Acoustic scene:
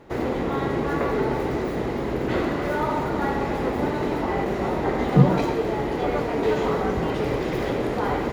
subway station